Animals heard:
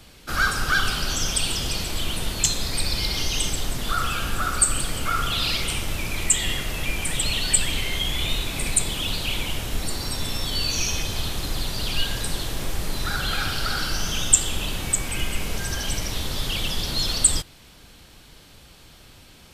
American Crow, Black-capped Chickadee, Black-throated Blue Warbler, Black-throated Green Warbler, Blue Jay, Eastern Wood pewee, Ovenbird, Red-eyed Vireo, Rose-breasted Grosbeak, Unknown Mammal, Wood Thrush